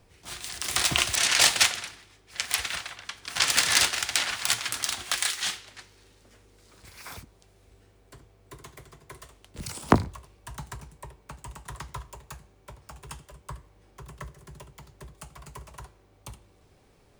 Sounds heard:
keyboard typing